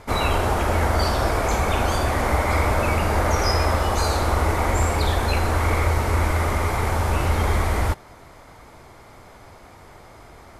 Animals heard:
Gray Catbird